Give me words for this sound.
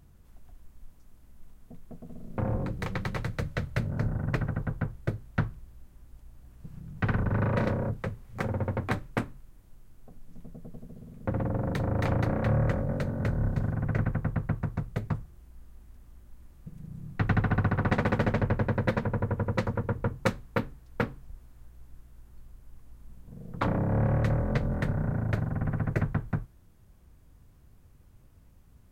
wood creaks deep long door or ship hull2
creaks, deep, door, hull, or, ship, wood